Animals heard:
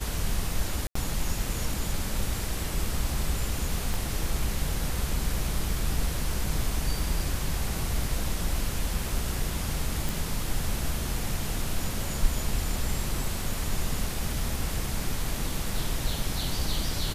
Black-and-white Warbler, Black-throated Green Warbler, Golden-crowned Kinglet, Ovenbird